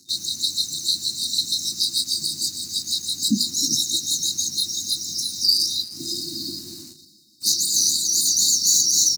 Cartoon Spinning (3x)
Three takes of me making a funny spinning noise.